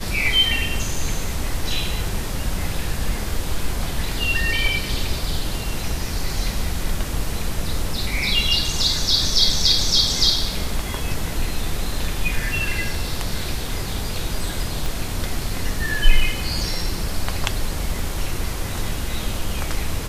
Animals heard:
American Robin, Chestnut-sided Warbler, Hermit Thrush, Ovenbird, Pine Warbler, Veery, Wood Thrush